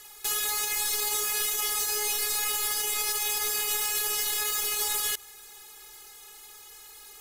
ind white noise robotic echo
Independent channel stereo white noise created with Cool Edit 96. Echo effect applied to simulate a vocoder-like sound.
noise, stereo